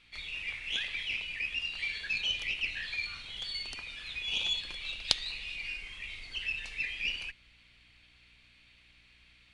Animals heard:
Iiwi, Red-billed Leiothrix